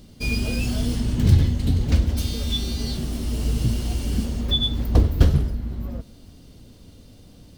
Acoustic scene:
bus